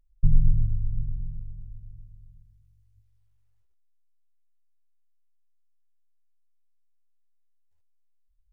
Very bass single beat
bass, beat